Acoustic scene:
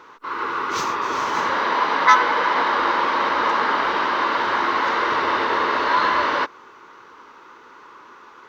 street